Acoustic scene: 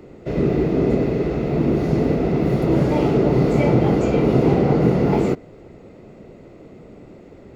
subway